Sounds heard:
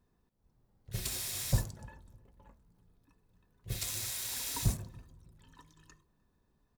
sink (filling or washing), domestic sounds and home sounds